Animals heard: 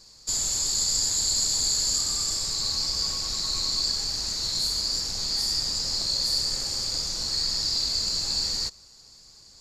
Amazonian Pygmy-Owl, Little Tinamou